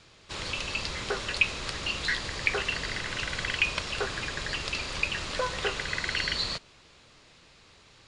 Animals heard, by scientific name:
Boana bischoffi, Boana faber, Elachistocleis bicolor, Sphaenorhynchus surdus